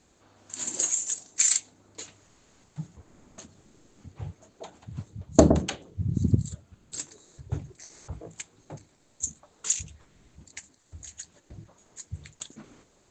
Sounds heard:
door open close, footsteps, keychain